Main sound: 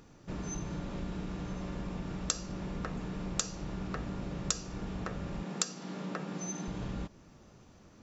valve